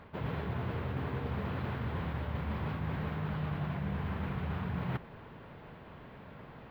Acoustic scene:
residential area